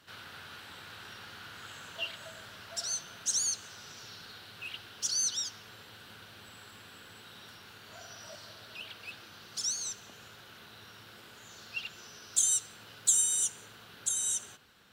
blue-gray gnatcatcher
A blue-grey gnatcatcher in my backyard this evening.
Alabama, animals, bird, birding, birds, birdsong, Blue-gray, blue-grey, close, direct, evening, field-recording, forest, gnatcatcher, high, nature, pitch, recordist, singing, small, spring, summer, tiny, USA, very, vocal, vocalizing